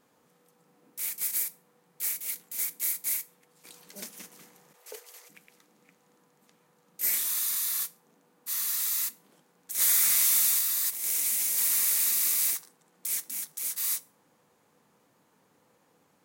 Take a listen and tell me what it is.
SFX - aerosol can spray
Close-pespective recording of an aerosol deodorant can spraying and being shaken. Various spray lengths.
Recorded for a sound design class prac using a Zoom H6 recorder with ZY capsule set to 90º.
aerosol, air, can, deodorant, spray, spray-can, spraying